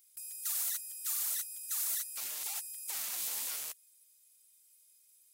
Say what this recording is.
Ghost Alien Monster Communications
I was exporting a graphic in Adobe After Effects and the export had errors and came up with this sound. Thought it was pretty cool.
Alien, creepy, effect, electric, Ghost, loud, Monster, radio, technology